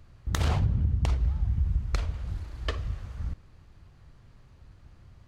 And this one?
Several shots very windy conditions5
Several shots taken from a over-and-under shooter during Pheasant shoot in very windy conditions in a deep valley.